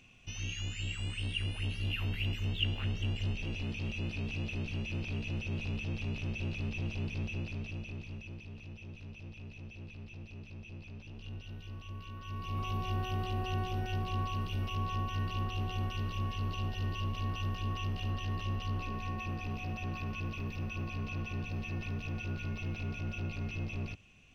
Pad amb 1
Ambient, breakbeat, Dark, Darkwave, Easy, Experimental, Listening, new, Noise, NoiseBient, Noisecore, Psychedelic